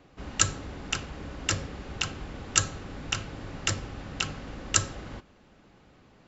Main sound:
valve